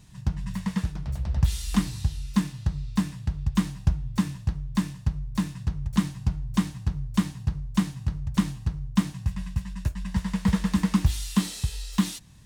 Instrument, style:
drum kit, rock